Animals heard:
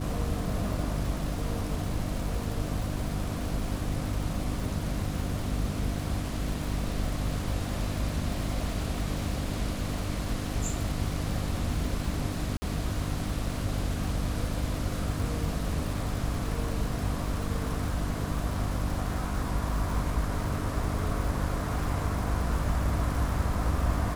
unidentified bird